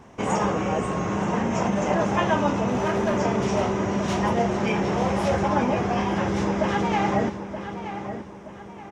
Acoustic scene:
subway